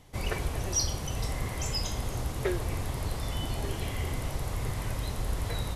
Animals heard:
Gray Catbird, Wood Thrush